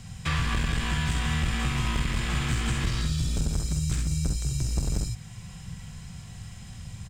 Loop created with Voyetra Record Producer with sounds from my KC Drums and guitar sample packs. Tempo is 170 BPM.